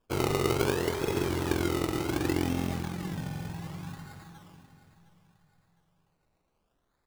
The devil inside of me!
Recorded with Zoom H2. Edited with Audacity.